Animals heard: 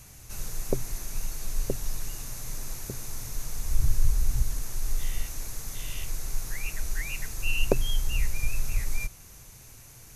Chinese Hwamei